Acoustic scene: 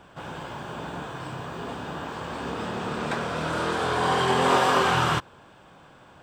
residential area